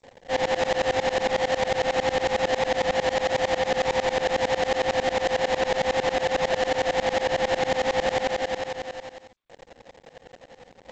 Fantasy C Hi Long
Part of my sampled Casio VL-Tone VL-1 collectionfantasy preset in high C long hold. Classic electronica of the Human League 'Dare' era
vl-tone, league, sample, human, fantasy, synth, vintage, casio, vl-1